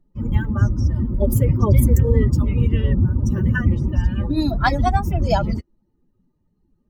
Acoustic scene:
car